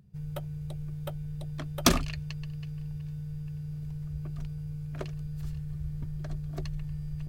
Turning on and off the turn signal.
cockpit, car, turn, signal